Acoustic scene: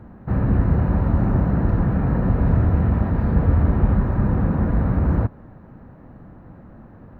car